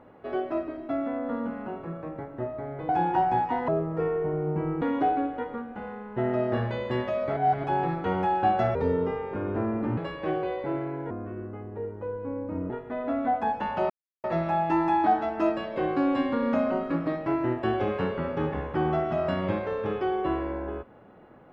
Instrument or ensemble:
solo piano